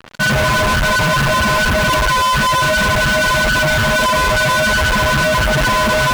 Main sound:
pump